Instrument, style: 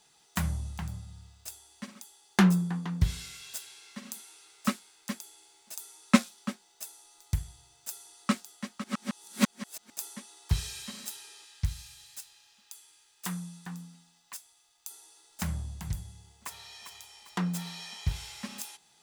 drum kit, jazz